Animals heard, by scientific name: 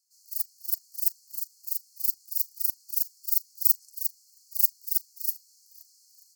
Platycleis albopunctata